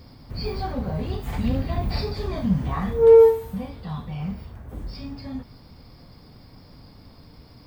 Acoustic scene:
bus